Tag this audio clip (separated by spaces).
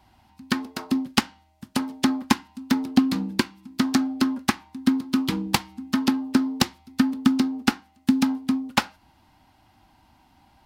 tumbao salsa percussion congas latin beat quinto hand conga drum